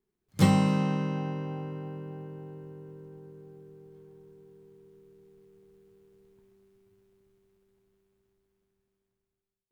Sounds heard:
acoustic guitar, guitar, plucked string instrument, musical instrument, music